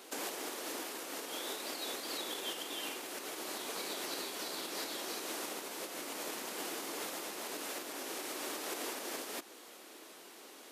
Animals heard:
Black-and-white Warbler, Ovenbird, Veery